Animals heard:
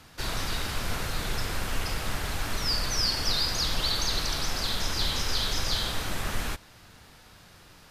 Louisiana Waterthrush, Ovenbird